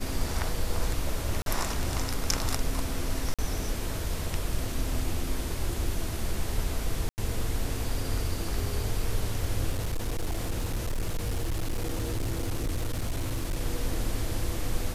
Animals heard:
Dark-eyed Junco